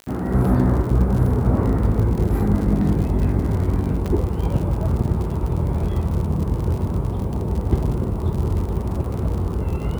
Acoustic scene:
residential area